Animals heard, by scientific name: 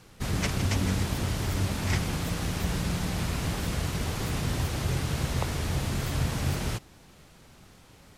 Tessellana tessellata